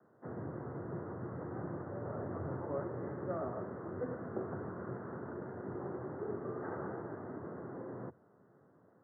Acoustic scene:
crowded indoor